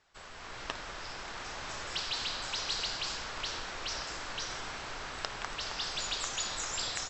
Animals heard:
Blackburnian Warbler, Ovenbird, Wood Thrush